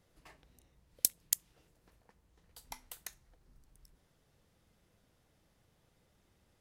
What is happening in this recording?
Here are the sounds recorded from various objects.
clothespin, france, lapoterie, rennes, theictyrings